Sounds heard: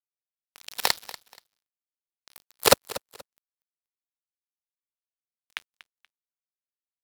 crack